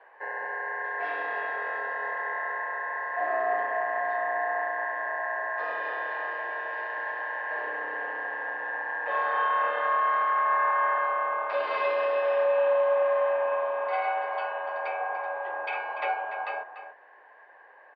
sound sculpture noise troy ohio004
Michael Bashaw of Puzzle of Light. Wind was resonating the strings and you can hear sirens and traffic noise throught the frame.
lowstrings, sculpture